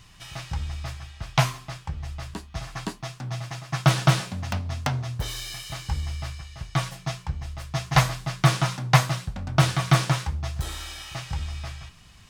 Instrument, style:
drum kit, latin